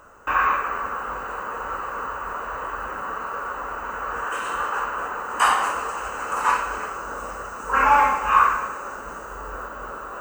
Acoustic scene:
elevator